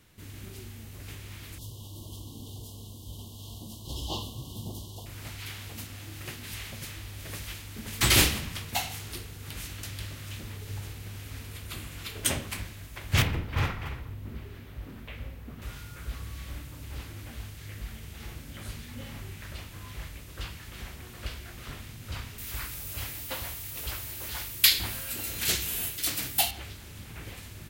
quiet hall with plastic doors and russian voices
Quiet hall with some voices, footsteps and plastic doors
stairs, steps, russia, doors, footsteps, hall, staircase